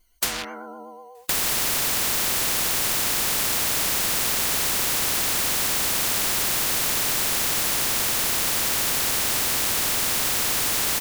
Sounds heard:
snare drum, drum, percussion, musical instrument, music